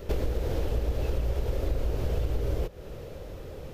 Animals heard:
Red-eyed Vireo